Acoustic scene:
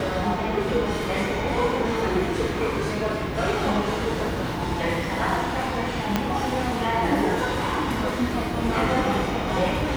subway station